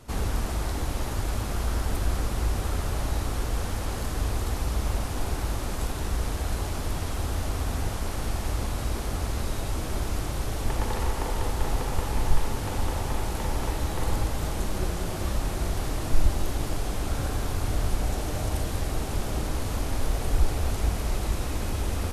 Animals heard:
Yellow-bellied Sapsucker